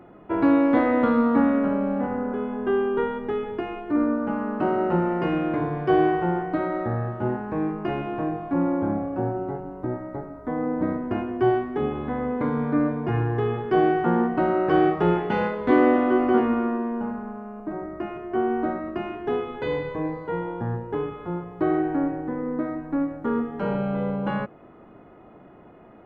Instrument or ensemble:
solo piano